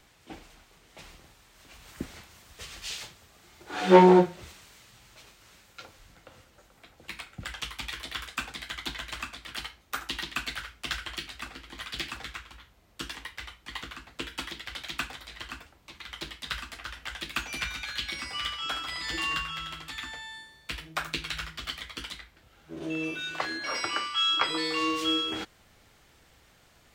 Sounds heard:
footsteps, keyboard typing, phone ringing